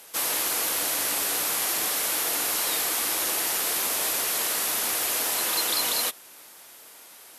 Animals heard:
Hawaii Amakihi